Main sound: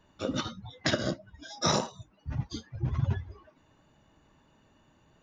throat clearing